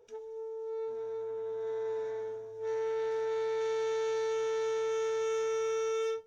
Saxophone hoarse sound.
Amostra de som de nota de saxofone longa, arranhada, vibrada.